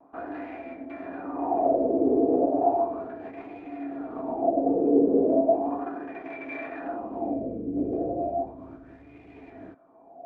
The sound of sand on Dune, enormous manufacturing plants with capacity for shipping the drug named ,,,forgotten..., The machines are working day and night and are hundreds of years old, once designed never to stop.
cinematic, sci-fi, space